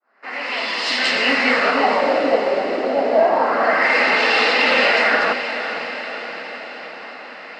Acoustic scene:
subway station